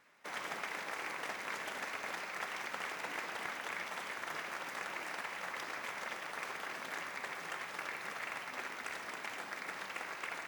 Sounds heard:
applause, human group actions